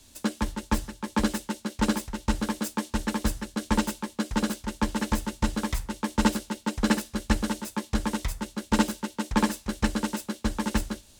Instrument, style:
drum kit, latin